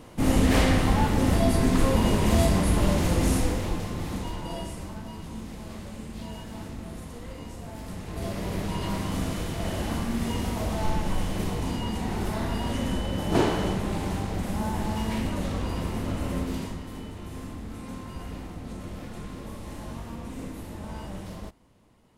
Supermarket Ambience
One minute of the ambience in the supermarket.
Supermarket, Crowd, Checking, Store, Selling, Ambience, Atmosphere